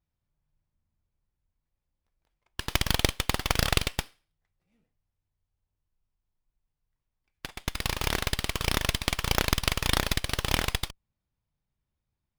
An early 1900's ratcheting noisemaker - huge thing, about a foot long! Being played here in bursts of varying lengths. Recorded with a Neumann TL103 through a MOTU 828MkII.
1920s, toy, 1930s, ratchet, clack, click